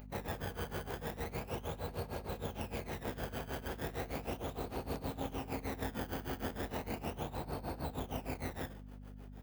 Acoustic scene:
car